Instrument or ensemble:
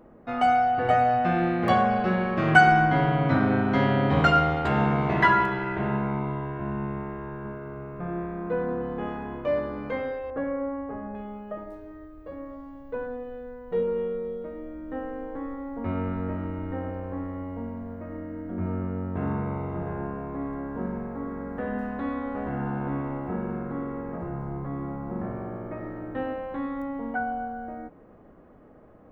solo piano